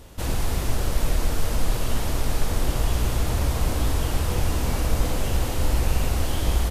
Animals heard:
Scarlet Tanager